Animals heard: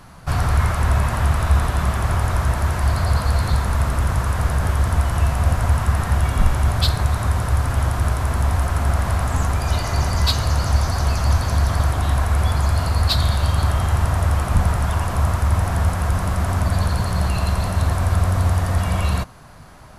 Red-winged Blackbird, Song Sparrow, Swamp Sparrow, Wood Thrush